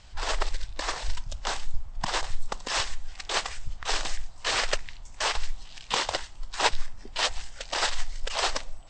Footsteps, Snow, A
Raw audio of footsteps in a thin layer of snow-topped grass.
An example of how you might credit is by putting this in the description/credits:
The sound was recorded using a "H1 Zoom recorder" on 13th January 2017.